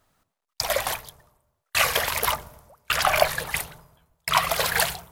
Small loop of a "swimming" sound in a lake. Recorded with Zoom H2n near a forest in Germany (see geotag) on March 18th 2015